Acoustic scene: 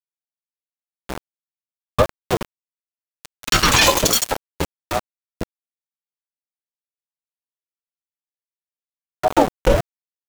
kitchen